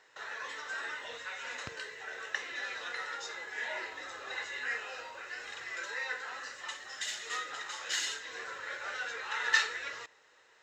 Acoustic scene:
crowded indoor